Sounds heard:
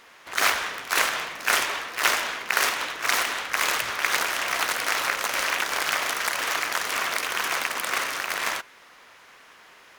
applause, human group actions